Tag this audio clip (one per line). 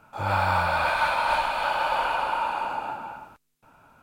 breath
gasp